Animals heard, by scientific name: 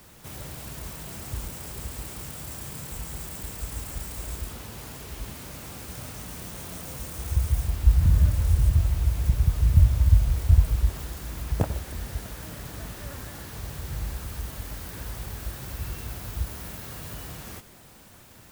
Gomphocerippus rufus